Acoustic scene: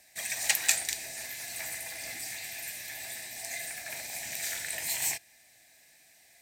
kitchen